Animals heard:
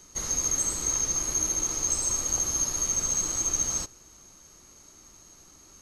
Buff-throated Woodcreeper